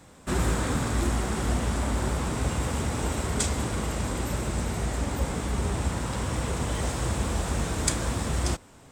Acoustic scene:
street